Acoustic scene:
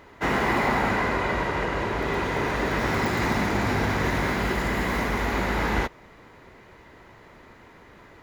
street